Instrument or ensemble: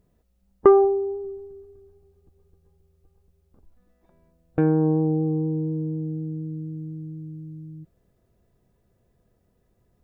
electric guitar